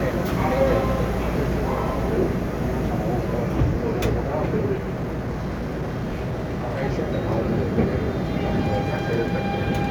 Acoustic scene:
subway